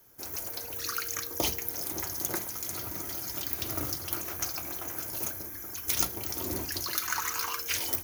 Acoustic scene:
kitchen